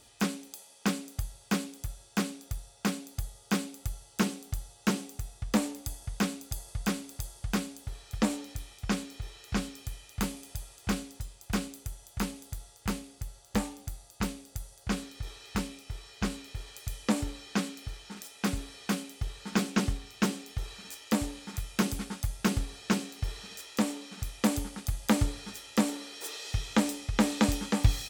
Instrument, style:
drum kit, rock